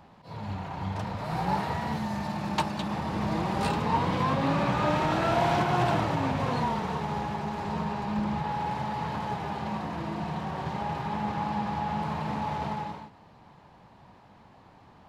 Sound of tractor on landfill using lifter. Recorded on Zoom H4n using RØDE NTG2 Microphone. No post processing.